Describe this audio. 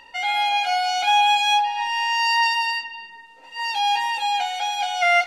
Baroque Phrases on Violin. Improvising on the Whole G Major Scale going Up and Down.